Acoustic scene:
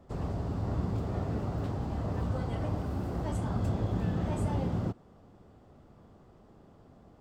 subway